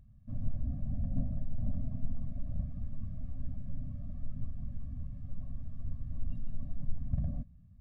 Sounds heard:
thunder, thunderstorm